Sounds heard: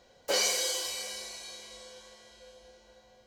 crash cymbal, cymbal, percussion, musical instrument, music